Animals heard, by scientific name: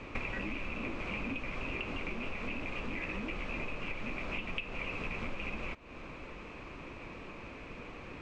Boana bischoffi, Leptodactylus latrans, Sphaenorhynchus surdus